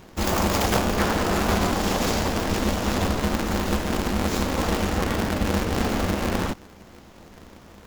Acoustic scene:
residential area